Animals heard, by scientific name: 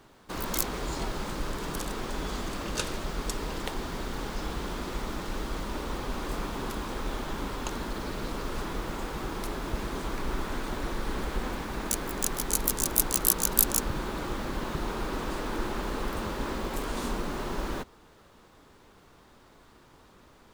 Dociostaurus jagoi